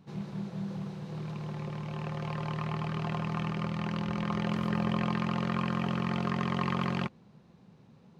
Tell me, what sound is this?
Thailand tuk tuk motorcycle taxi on board engine driving various stop start from exhaust left side on mic right side off mic
tuk, field-recording, motorcycle, taxi, exhaust